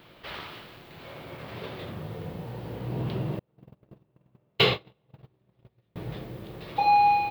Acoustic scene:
elevator